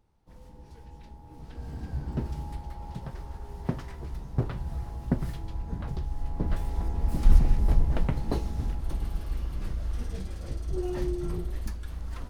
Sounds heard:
squeak, walk and footsteps, chatter, sliding door, hiss, train, rail transport, vehicle, human group actions, door, domestic sounds and home sounds